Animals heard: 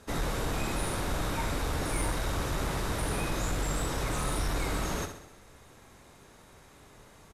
Steely-vented Hummingbird